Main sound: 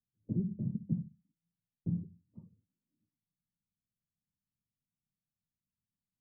cough